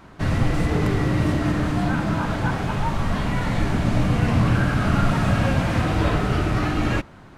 Theme Park Terra Mittica Benidorm
Recorded at around 4pm sat down with a Zoom H5, no processing although cut using Garage band. The ride : THE FURY OF TRITON can be heard in the background
Alicante, Ambiant, Benedorm, Spain, Terra-Mitica, Theme-Park